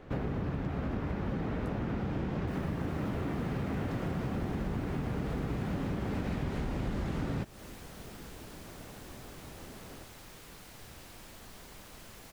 Very windy ambience
loud, wind, windy